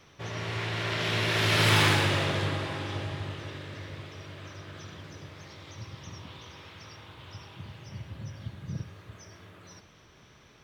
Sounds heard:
motorcycle, motor vehicle (road), vehicle